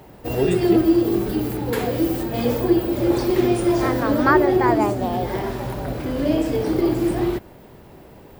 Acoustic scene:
crowded indoor